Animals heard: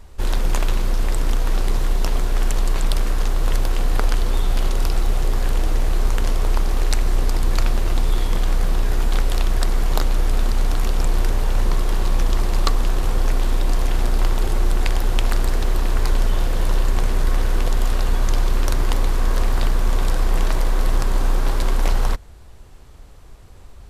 Blue-headed Vireo